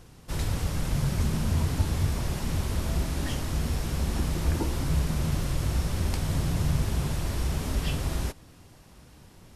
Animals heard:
Flame-rumped Tanager